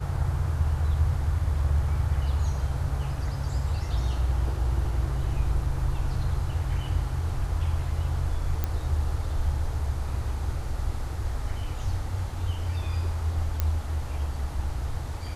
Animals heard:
Gray Catbird, Yellow Warbler